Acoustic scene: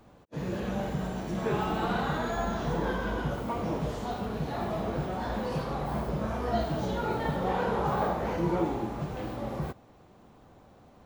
cafe